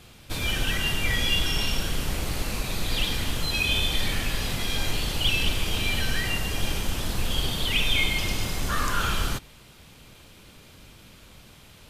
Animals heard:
American Crow, Blue Jay, Eastern Wood pewee, Pine Warbler, Red-eyed Vireo, Wood Thrush